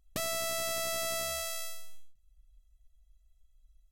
Basic impulse wave 1 E5
This sample is part of the "Basic impulse wave 1" sample pack. It is a
multisample to import into your favourite sampler. It is a basic
impulse waveform with some strange aliasing effects in the higher
frequencies. In the sample pack there are 16 samples evenly spread
across 5 octaves (C1 till C6). The note in the sample name (C, E or G#)
doesindicate the pitch of the sound. The sound was created with a
Theremin emulation ensemble from the user library of Reaktor. After that normalising and fades were applied within Cubase SX.